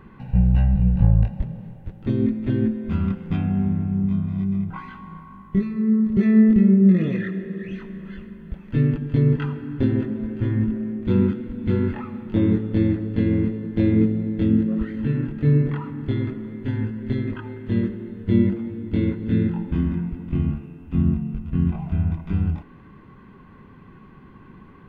bass soloRJ
some time ago i played little bass guitar, that's whats left
recorded straight to daw.
bass, solo, live